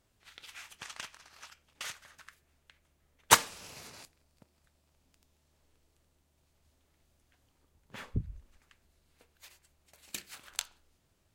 Lights a candle light with a match
I light the candle light with a match in front of two microphones.
microphones 2 OM1(Line audio)